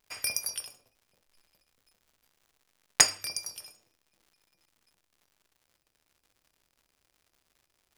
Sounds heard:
shatter, glass